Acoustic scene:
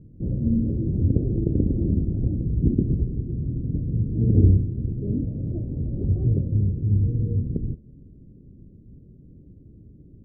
elevator